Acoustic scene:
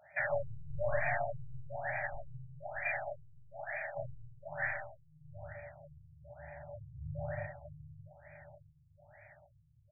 elevator